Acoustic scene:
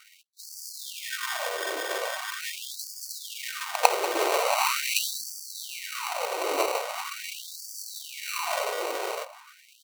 elevator